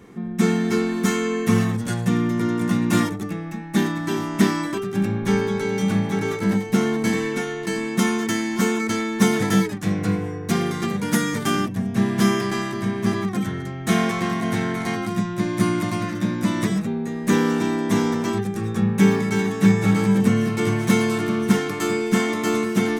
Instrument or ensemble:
acoustic guitar